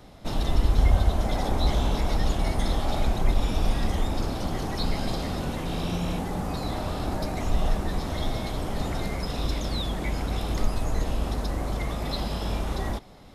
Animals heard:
Red-winged Blackbird, unidentified bird